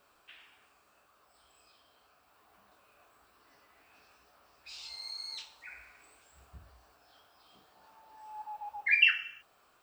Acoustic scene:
park